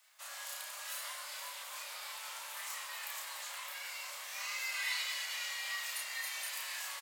COMMERCIAL CENTER HERON CITY GENERAL AMBIENCE BARCELONA
Commercial Centre Heron City in Barcelona Catalunya
shopping, kids, people, playing, commercial, centre, ambience